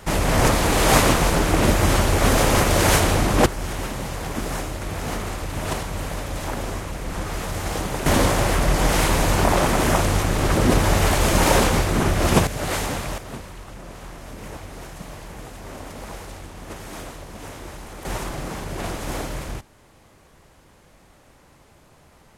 111011 - Venedig - Hilton Shuttleboot 2
On the shuttle boat from Hilton Venice to St. Marcus
venice, boat, waves